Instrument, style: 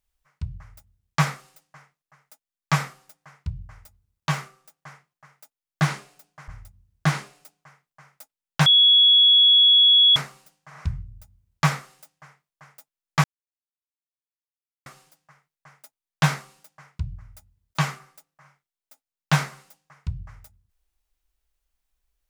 drum kit, country